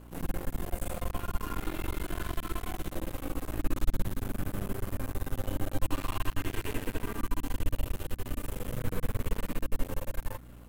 minsk klavierimtheater
I am sitting in the lobby of national theater for music in Minsk, Belarus. During preparations for our show I take a rest. sombody is practicing the piano and some women are preparing a buffet a floor underneath.
binaural-recording, natural, piano, space, theater